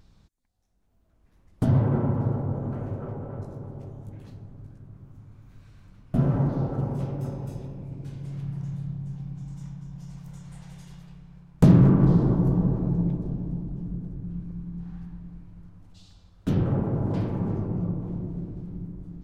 Metal Sheet Bang
Banging on a large metal sheet. Metal is most likely steel or a composite sheet metal. Fairly thin and flexible measured approximately 3 ft by 5 ft.
metal-work, sheet, reverberate, bang, metal, scraps, aip09